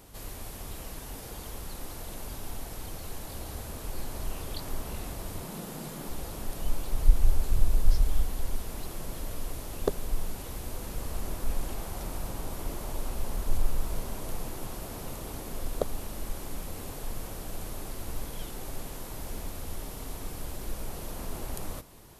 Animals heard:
Eurasian Skylark, Hawaii Amakihi